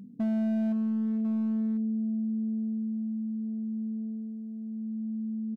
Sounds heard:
bass guitar, guitar, plucked string instrument, musical instrument, music